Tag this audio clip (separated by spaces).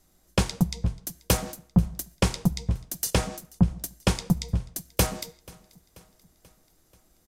de bateria loop